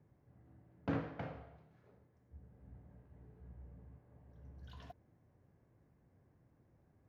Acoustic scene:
restroom